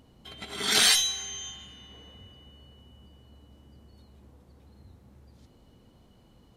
Sword Slice 22
Twenty-second recording of sword in large enclosed space slicing through body or against another metal weapon.
movie, sword, sword-slash, foley, slice, slash